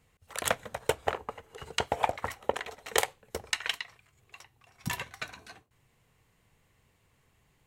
Rummaging Through Wooden Toys v3 - tight micing
An attempt to fill a request for the sound of rummaging through a wooden chest (trunk) filled with wooden toys...tight mic placement for variation.
Gear: Zoom H6, XYH-6 X/Y capsule (120 degree stereo image), Rycote Windjammer, mounted on a tripod, various wooden toys/items.
ADPP, antique, chest, close, foley, latch, latches, lock, locks, mic, objects, tight, trunk, wood, wooden